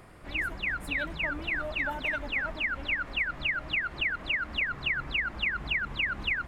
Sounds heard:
alarm